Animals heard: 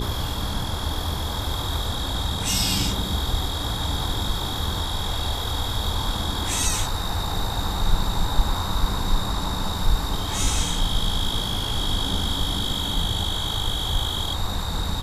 Gray Catbird